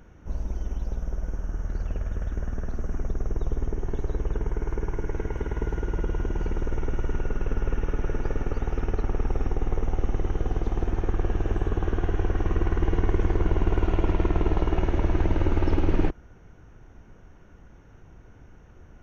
recording a very close flyby of a Blackhawk Helicopter. I was try to record lake noises and could not get to my preamp control fast enough to turn it down to avoid distortion.
lake, flyby